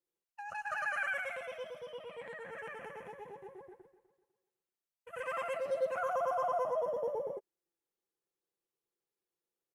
Comic Ghost Voice
Believe it or not, only an echo filter was used... Don't know why my body makes such noises ehe.
boo, rpg, voice, comic, sweet, ghost